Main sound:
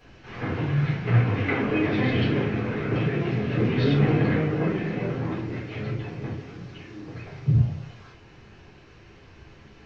shout